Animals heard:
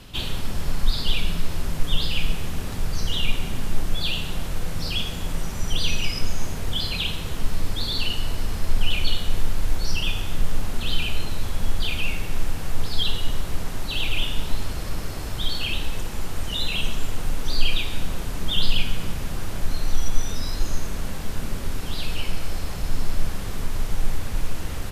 Black-throated Green Warbler, Blackburnian Warbler, Eastern Wood pewee, Pine Warbler, Red-eyed Vireo